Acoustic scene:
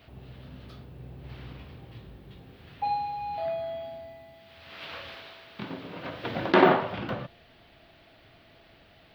elevator